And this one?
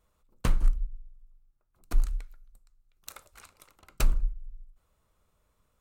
This is dropping a water bottle with water in it next to the mic. I love how much bass is picked up. I've used this sound for quite a bit.